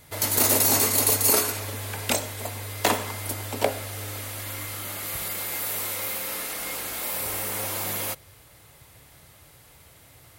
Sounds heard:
cutlery dishes, vacuum cleaner